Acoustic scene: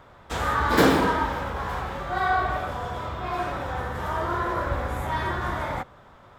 restaurant